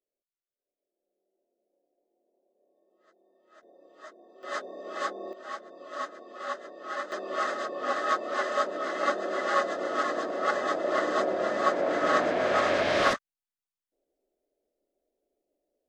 Psycho Metallic Riser FX
Este audio es muy útil para producciones de terror, horror y thrillers que involucren una psicosis o efecto de desorientación por parte de un personaje. Se caracteriza por tener una automatización en la panorámica con varias repeticiones extrañas que dan el efecto de una locura pasajera. Además, posee un efecto Riser al final que contempla el climax de la escena y atrapa ese ambiente de suspenso.
FX, Horror, Psycho, Riser, SFX, Weird